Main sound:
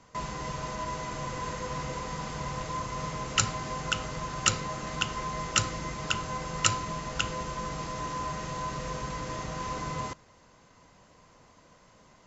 valve